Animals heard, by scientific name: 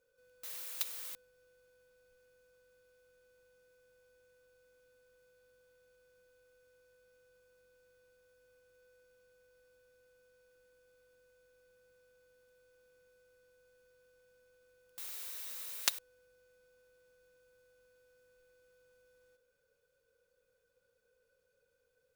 Leptophyes punctatissima